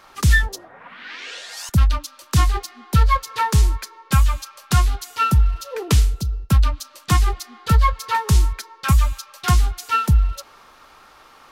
Flute mix
mix, flute, music